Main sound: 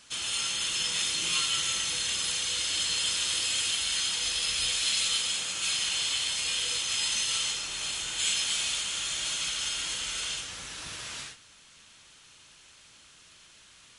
power saw